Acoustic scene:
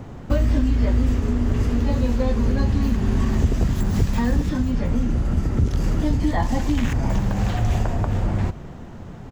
bus